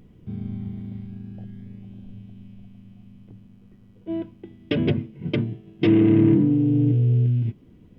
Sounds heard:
guitar, plucked string instrument, musical instrument, music